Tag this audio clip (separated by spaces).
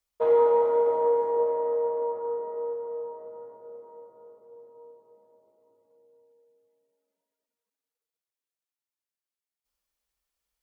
bow bowed chord electric guitar huge orchestral reverb soundscape spacey string violin